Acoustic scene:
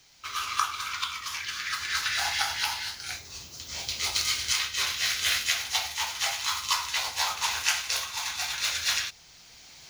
restroom